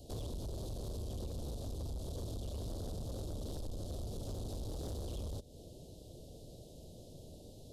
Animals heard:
Red-eyed Vireo